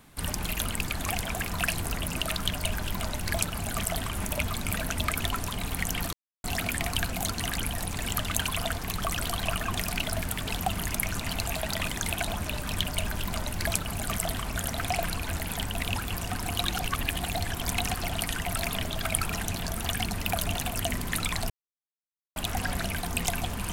0380 Water flow quiet
Water flow quietly at Changdeokgung Palace, Secret Garden.
20120721
field-recording, korea, seoul, water